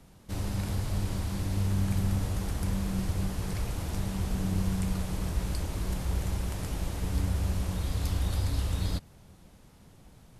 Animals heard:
Common Yellowthroat